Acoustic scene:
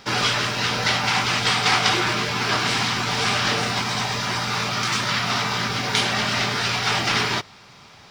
restroom